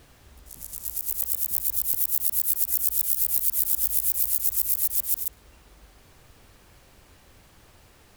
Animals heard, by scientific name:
Chorthippus corsicus